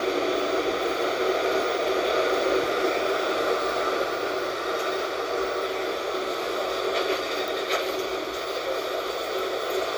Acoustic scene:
bus